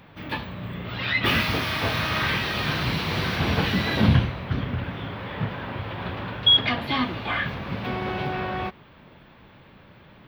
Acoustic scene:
bus